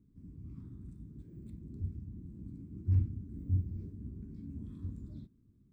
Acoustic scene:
park